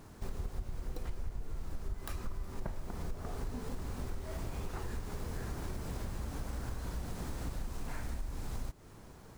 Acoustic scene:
park